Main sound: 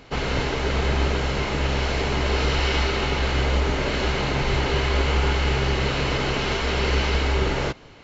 fan